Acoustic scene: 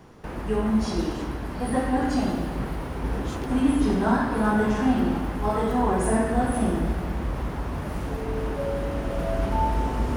subway station